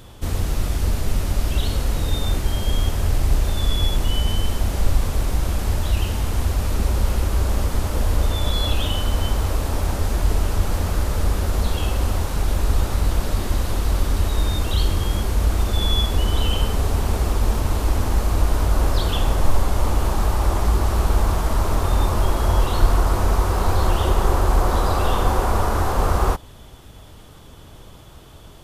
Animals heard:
Black-capped Chickadee, Red-eyed Vireo, Wild Turkey